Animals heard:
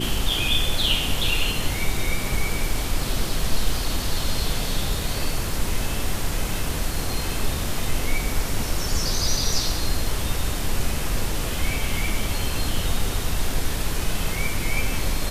Black-capped Chickadee, Black-throated Blue Warbler, Chestnut-sided Warbler, Ovenbird, Red-breasted Nuthatch, Scarlet Tanager, Tufted Titmouse